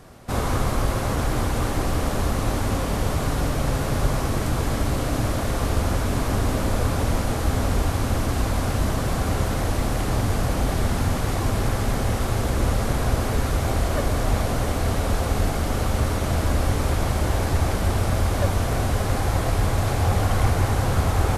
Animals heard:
Canada Goose